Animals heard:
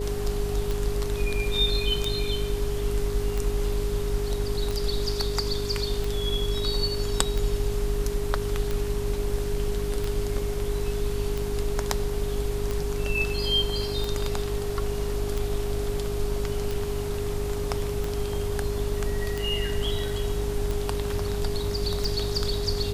Hermit Thrush, Ovenbird